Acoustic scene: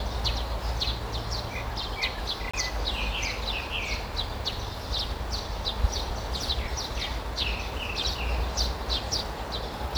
park